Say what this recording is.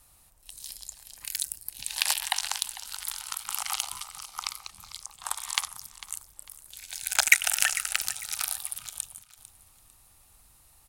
Squish from a pot of overcooked rice and a spoon.
Gross, Foley